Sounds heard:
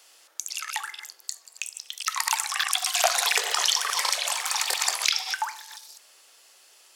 drip, liquid